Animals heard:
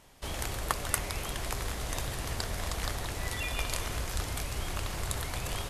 Northern Cardinal, Wood Thrush